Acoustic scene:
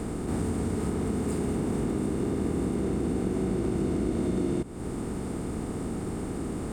subway station